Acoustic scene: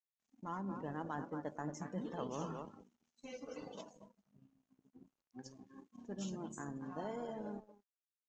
crowded indoor